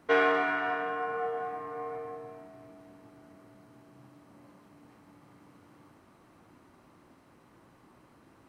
Church Bell 02
Antique, Bell, Plate, Ringing